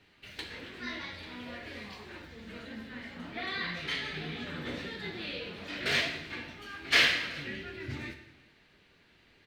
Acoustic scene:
restaurant